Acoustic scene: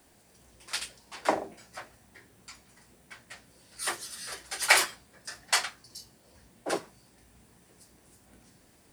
kitchen